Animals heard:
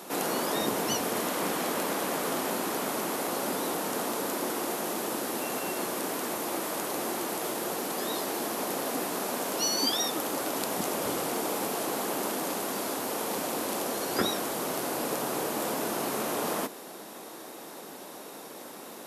Hawaii Amakihi